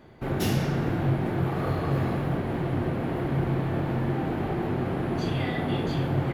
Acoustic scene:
elevator